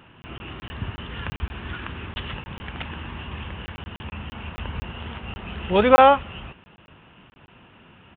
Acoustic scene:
park